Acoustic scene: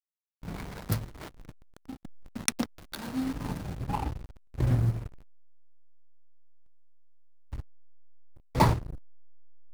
elevator